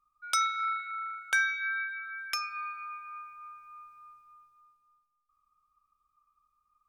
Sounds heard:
alarm